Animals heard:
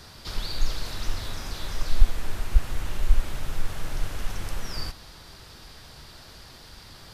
Louisiana Waterthrush, Ovenbird